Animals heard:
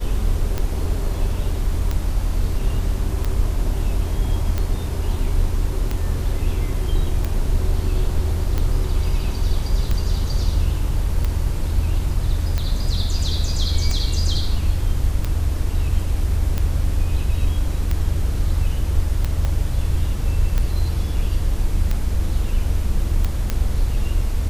Hermit Thrush, Ovenbird, Red-eyed Vireo